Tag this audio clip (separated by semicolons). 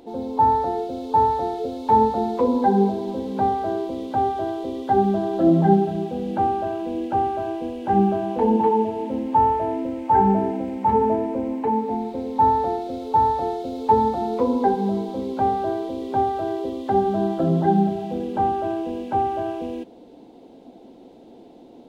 atmospheric; calm; inspirational; joy; loop; melodic; piano; soft; warm